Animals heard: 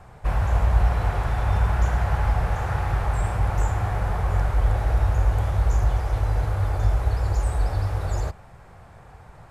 Northern Cardinal